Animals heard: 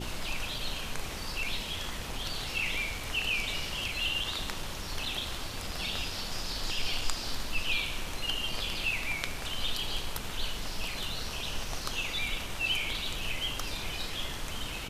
American Robin, Black-throated Blue Warbler, Ovenbird, Red-eyed Vireo